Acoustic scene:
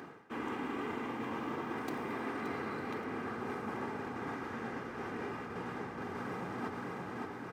street